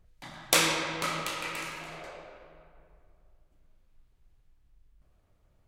Small Plastic Object Dropped in Large Concrete Basement
Plastic object falling on a stone floor in an empty bassment. Recorded in stereo with RODE NT4 + ZOOM H4.
room, church, dropping, clang, drops, hit, hitting, basement, smash, echo, metal, drop, klang, plastic, pipe